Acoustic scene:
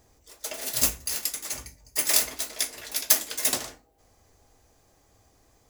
kitchen